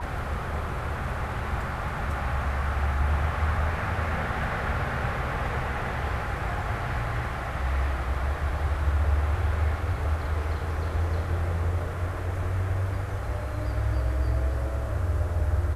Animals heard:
Ovenbird, unidentified bird